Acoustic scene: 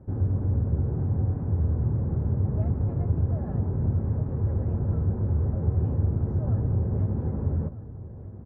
car